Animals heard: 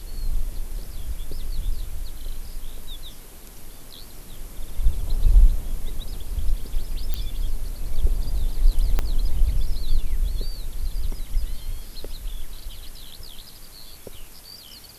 Eurasian Skylark